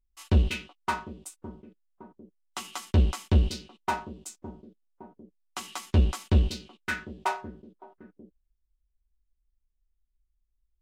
electro drum (80bpm)
an drum kick with a little distortion and high hat.made in ableton.
electro, drum